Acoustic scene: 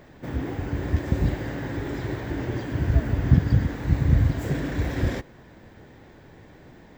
residential area